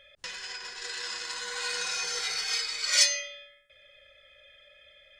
metal scrape03
Metal, Sharp, Sword